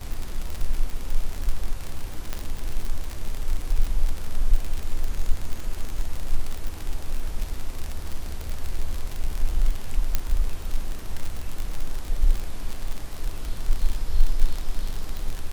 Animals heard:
Black-and-white Warbler, Ovenbird